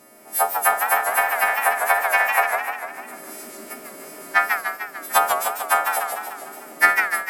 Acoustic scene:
kitchen